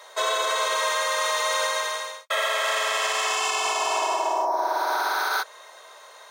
A shuffled and heavily processed sample from the spectrum synth room in Metasynth. There is a large amount of resonance and it is slowed down, but you can still tell it is made from a female voice. The original input was myself singing part of the song Hello by Dragonette.
resonance, creepy, female-voice, metasynth, shimmer, voice-sample, processed-voice, slow, voice, dragonette